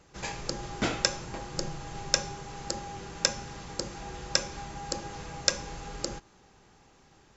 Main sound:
valve